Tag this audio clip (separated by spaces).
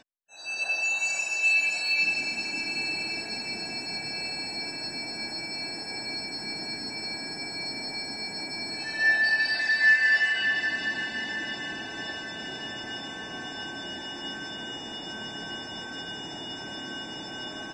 atmosphere deep drama dramatic horror movie music scary sci-fi soundscape space